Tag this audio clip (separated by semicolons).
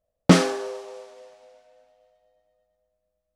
Shot; Sm-57; Snare